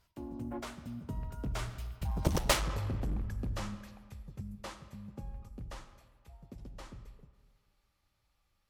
A groovy hiphop-ish beat. Unfortunately not a perfect loop but i'm sure you can fix that.
Made with mixcraft 6 and the free samples that are in the software.